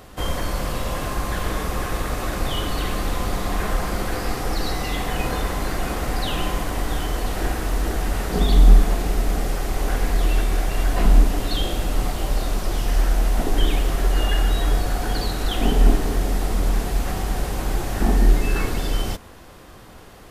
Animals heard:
Blue-headed Vireo, Hermit Thrush, Northern Parula